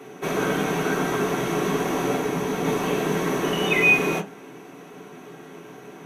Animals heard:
American Crow, American Robin, Red-eyed Vireo, Wood Thrush